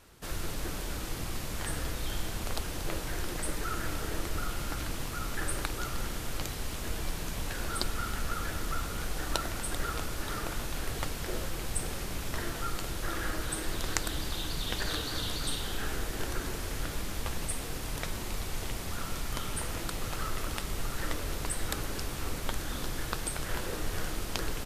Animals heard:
American Crow, Blue-headed Vireo, Ovenbird